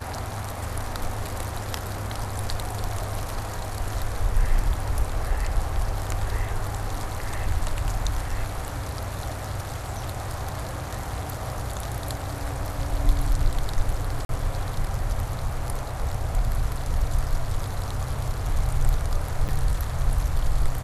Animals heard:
Mallard